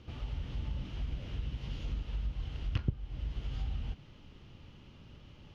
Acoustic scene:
residential area